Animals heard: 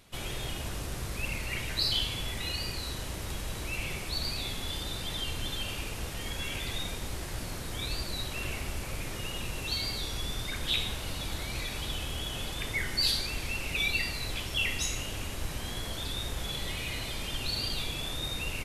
Eastern Wood-Pewee, Gray Catbird, Veery